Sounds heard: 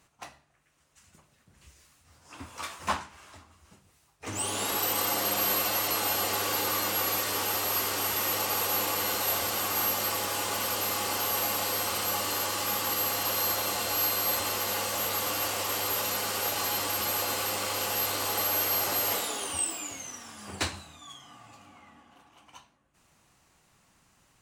vacuum cleaner